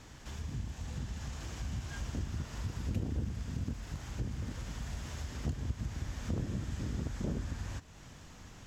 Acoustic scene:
street